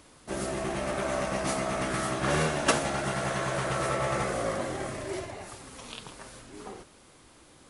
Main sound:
motorcycle